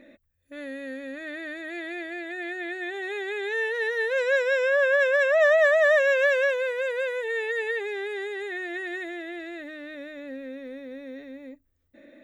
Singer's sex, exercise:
female, scales